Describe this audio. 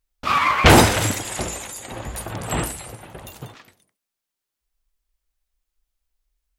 Layered car crash sound effect. Created using a noise box (Quality Street) filled with grit, broken glass and other bits and bobs. Also used a recording of a metal filing cabinet being hit for that metallic impact.